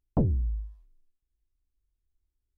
Just some hand-made analog modular kick drums